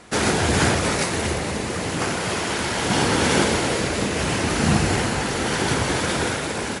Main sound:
waves